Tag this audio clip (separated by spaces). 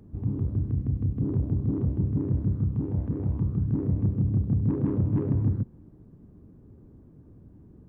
scary background synth suspense